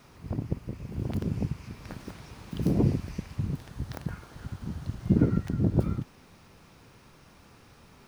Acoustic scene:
park